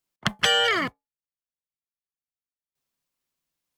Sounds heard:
electric guitar, guitar, plucked string instrument, musical instrument, music